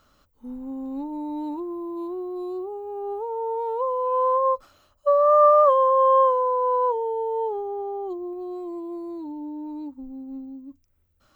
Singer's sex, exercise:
female, scales